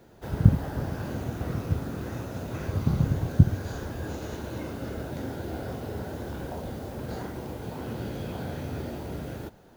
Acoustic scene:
residential area